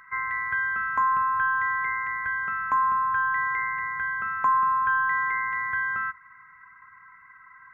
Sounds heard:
piano, keyboard (musical), musical instrument, music